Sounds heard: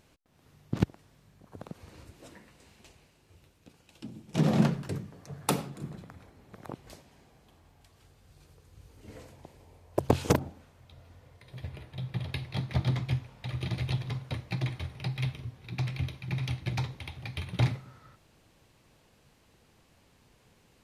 keyboard typing, window open close